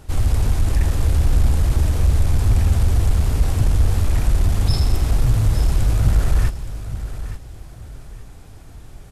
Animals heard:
Hairy Woodpecker